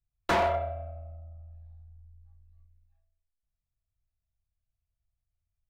The sound of hitting a metal chair was recorded using a contact mic and a Zoom H4N.